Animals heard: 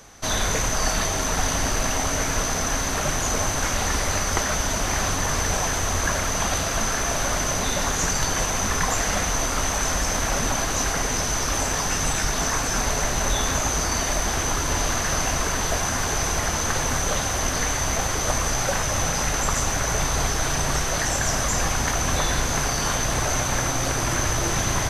Orange-billed Nightingale-Thrush